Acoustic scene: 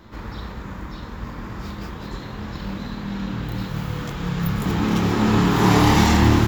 street